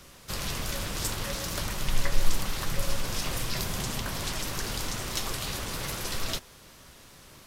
rain session thunder 1min 2007
Clip with sounds of a medium rain and a long, rich sounding thunder roll. Recorded at East Siberia with Oktava 102 microphone and Behringer UB1202 mixer.
field-recording, nature, rain, storm, thunder